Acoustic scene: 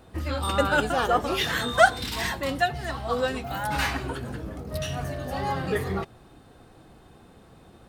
crowded indoor